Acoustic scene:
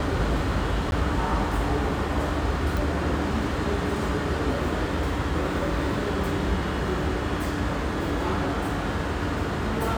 subway station